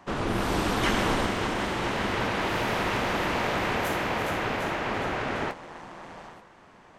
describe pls
noisy drone sounds based on fieldrecordings, nice to layer with deep basses for dubstep sounds
noise, dub, experimental, sounddesign, reaktor, drones, fieldrecording